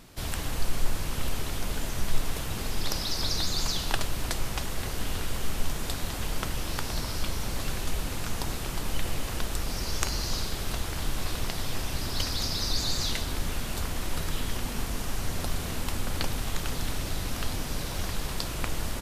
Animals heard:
Chestnut-sided Warbler